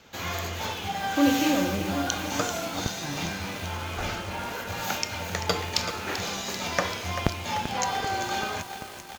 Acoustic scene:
restaurant